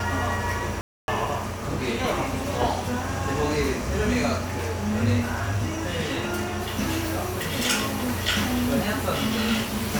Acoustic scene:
cafe